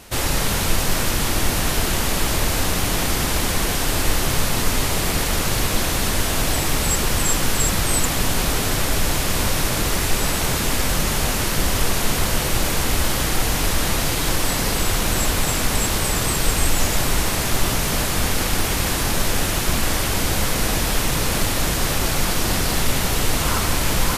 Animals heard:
Common Raven, Golden-crowned Kinglet